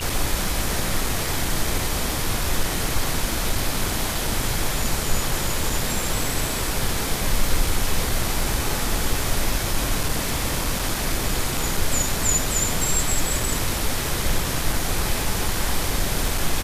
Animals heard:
Golden-crowned Kinglet